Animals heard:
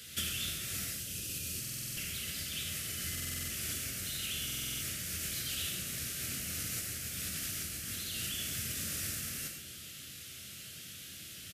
Red-eyed Vireo